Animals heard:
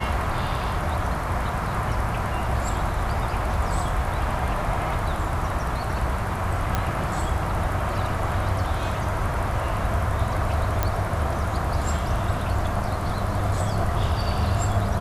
American Goldfinch, Common Grackle, Red-winged Blackbird